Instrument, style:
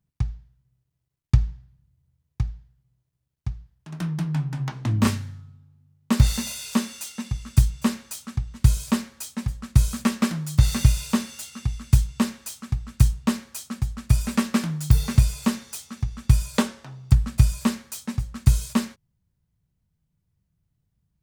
drum kit, jazz